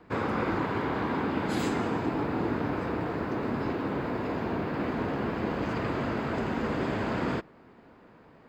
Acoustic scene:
street